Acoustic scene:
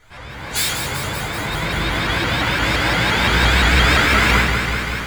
street